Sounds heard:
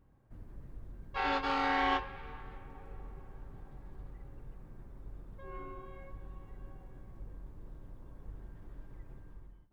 train, rail transport, vehicle